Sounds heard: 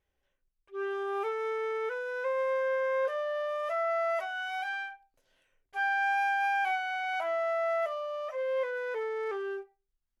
wind instrument and woodwind instrument, musical instrument, music